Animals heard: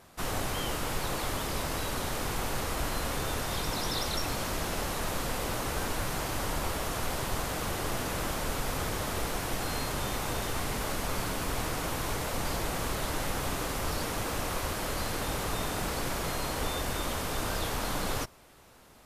Dusky Flycatcher, MacGillivray's Warbler, Mountain Chickadee, Mountain Quail